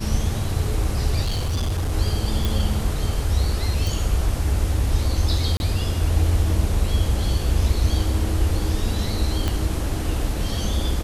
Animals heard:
American Goldfinch